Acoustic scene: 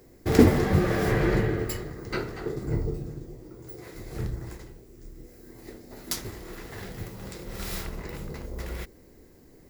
elevator